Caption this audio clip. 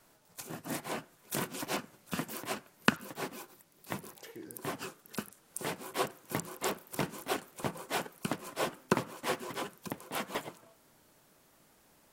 cutting / slicing
we cut some fried garlic into spaghetti, yummy!
knife, oil, garlic, slicing, slice, board, onion, flesh, meat, cutting